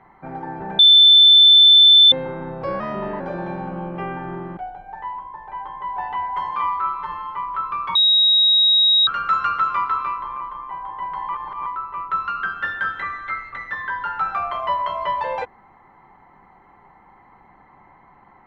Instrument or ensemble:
solo piano